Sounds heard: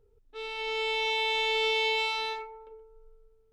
bowed string instrument, musical instrument, music